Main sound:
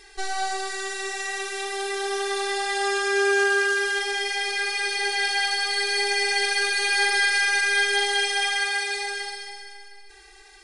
violin